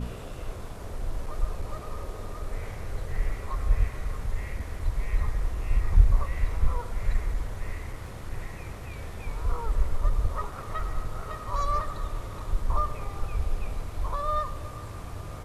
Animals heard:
Canada Goose, Mallard, Red-winged Blackbird, Tufted Titmouse, unidentified bird